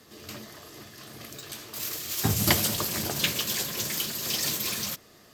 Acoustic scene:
kitchen